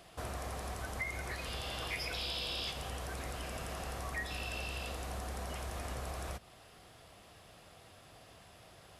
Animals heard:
Red-winged Blackbird